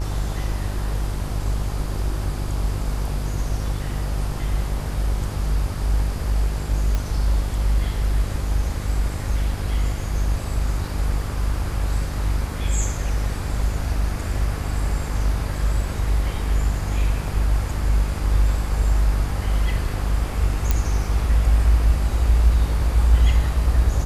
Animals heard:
American Robin, Black-capped Chickadee, unidentified bird